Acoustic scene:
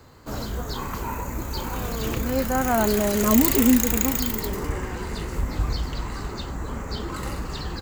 park